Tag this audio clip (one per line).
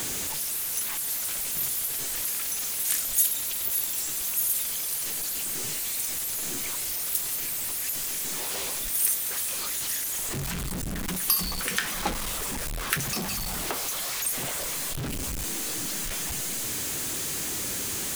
door
key
keyring
unlock